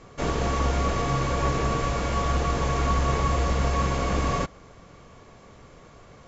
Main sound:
fan